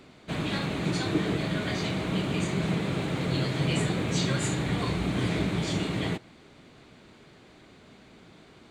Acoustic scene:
subway